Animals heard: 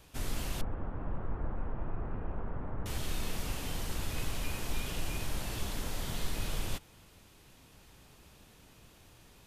Ovenbird, Red-eyed Vireo, Tufted Titmouse